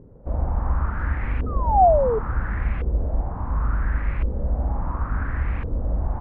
jardin turia medianoche junio 4 00h30 binaural
Soundscape recording made from the center of the Turia Garden in Valencia after midnight. The traffic flows around the garden and there is a constant change with the moving sounds of cars, motorbikes, some sirens, trucks.
Recorded with head-worn binaural Soundman OKM microphones.
park, binaural, urban, city, midnight, city-park, turia-garden, soundscape, traffic